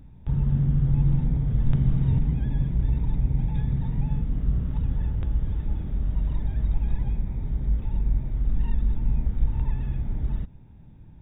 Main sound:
mosquito